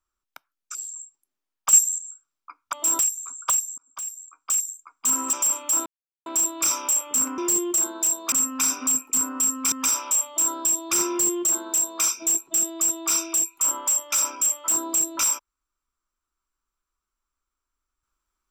Happy guitar
me playing some guitar